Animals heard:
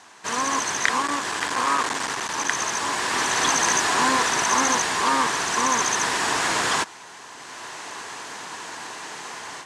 Egyptian Goose